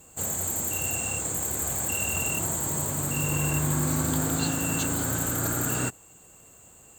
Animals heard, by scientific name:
Oecanthus pellucens